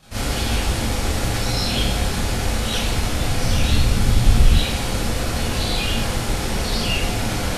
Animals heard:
Red-eyed Vireo